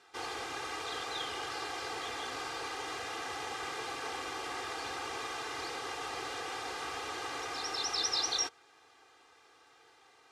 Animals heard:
Fox Sparrow, MacGillivray's Warbler